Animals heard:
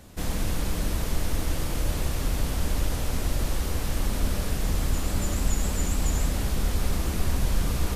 Black-and-white Warbler